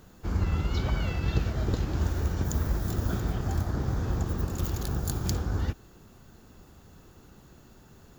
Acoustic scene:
residential area